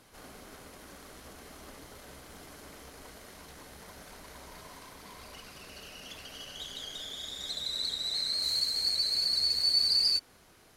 04 teapot boils - close 01:14:2008
Boiling some water for tea. Recorded with built-ins on a Sony D-50, close.